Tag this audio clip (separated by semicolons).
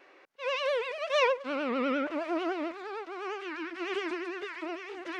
ambience; artificial; aspma-14-results; audio-signal-processing; digital; hps-transformation; mosquito; sms-tools; soundeffect; stochastic